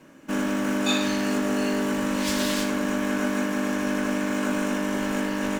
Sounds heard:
coffee machine, cutlery dishes